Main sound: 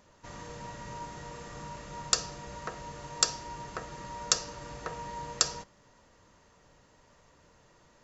valve